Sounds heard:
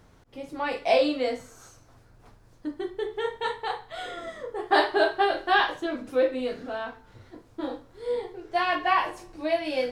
laughter, human voice